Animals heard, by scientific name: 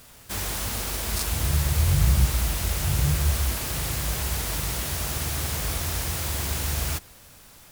Stenobothrus stigmaticus